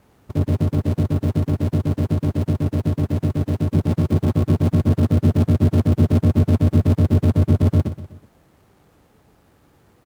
This was recorded by plugging in a smartphone through aux cord into my microKORG. The the audio source is then manipulated by the synthesizer and creates something entirely new and then outputs that sound directly into a Sony ICD-UX560F recorder.